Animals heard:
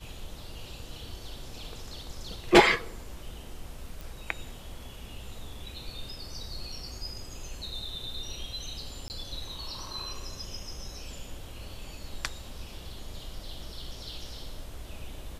Black-capped Chickadee, Eastern Wood pewee, Ovenbird, Red-eyed Vireo, Winter Wren